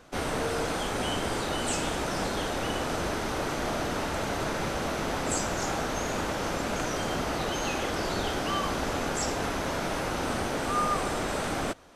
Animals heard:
Rufous-breasted Wren, Rufous-capped Warbler